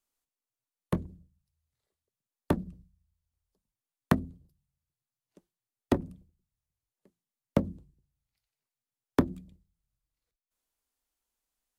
boat footsteps running hard Current
Meant to be footsteps on a boat, it's actually just pounding boots on a five-gallon plastic jug of water. This is a harder version with more clicky transients.
steps, gallon, shoe, foley, 5gallon, footsteps, walking, jug, fiberglass, footstep, step, handling, plastic, waterbottle, deep, walk, waterjug, boat